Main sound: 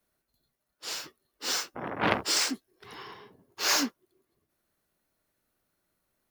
sniff